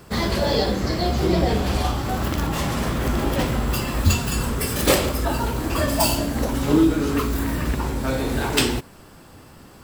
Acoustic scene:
cafe